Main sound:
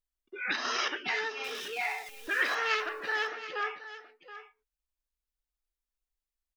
cough